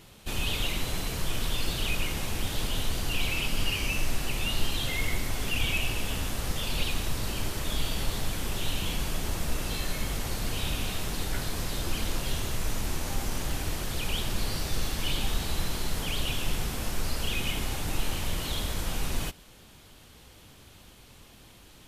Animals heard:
Black-throated Blue Warbler, Eastern Wood pewee, Ovenbird, Red-eyed Vireo